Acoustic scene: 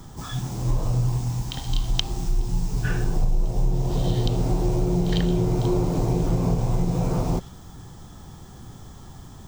elevator